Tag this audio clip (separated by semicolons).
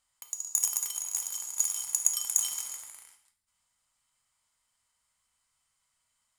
bowl; ceramic; ceramic-bowl; dish; drop; dropped; dropping; glass; glass-marble; marble; marbles